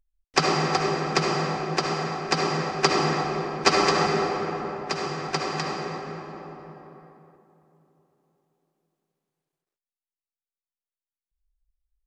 I took ted the trumpets switch and added an echo to make it sound like a fluorescent light turning off in a warehouse.
a sound requested by jcharney: "a sample of fluorescent lights shutting down... that crazy slamming noise of large numbers of them"
composited in VEGAS to sound like a lot of them being turned off.